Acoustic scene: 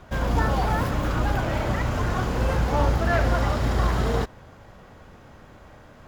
residential area